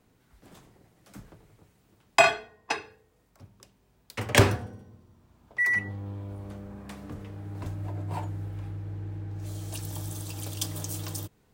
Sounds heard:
cutlery dishes, footsteps, microwave, running water